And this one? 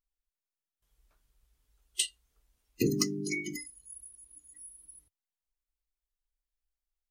Fluorescent lamp start 5
fluorescent tube light starts up in my office. Done with Rode Podcaster edited with Adobe Soundbooth on January 2012
fluorescent, light, office, start, switch